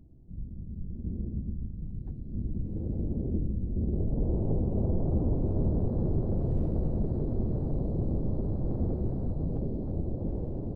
Sound of the earth opening up, something like the end of the world. Made using a whole bunch of filter plugins. Lots of sub bass. If you have a decent bass response, this will shake your windows. For the EarthFireWindWater contest.
armageddon, destruction, earth, rocks, rumble, volcano